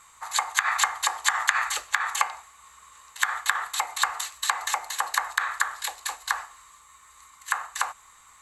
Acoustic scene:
kitchen